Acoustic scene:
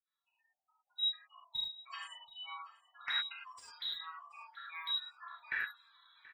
bus